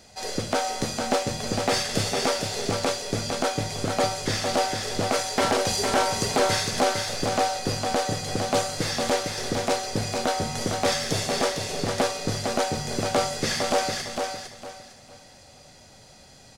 This was a part of one of my bands songs that i turned into a loop. so it's all live.
I'm the drummer naturally lol